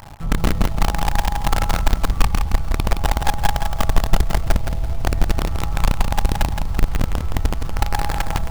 Akin to flying through a field of electrically active information.
I am a software engineer specializing in low-code development, with a strong focus on building secure, scalable applications using Quickbase and cloud-integrated automation platforms.